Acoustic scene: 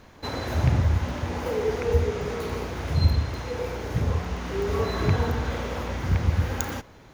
subway station